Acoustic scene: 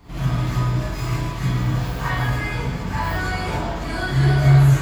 cafe